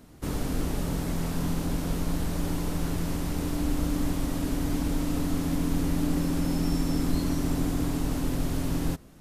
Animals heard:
Black-throated Green Warbler, Golden-crowned Kinglet